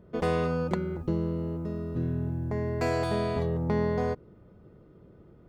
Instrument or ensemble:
acoustic guitar